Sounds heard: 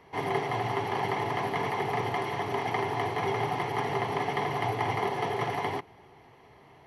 drill, power tool, tools